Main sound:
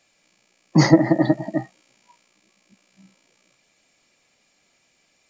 laughter